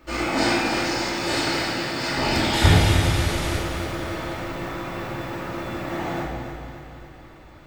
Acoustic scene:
elevator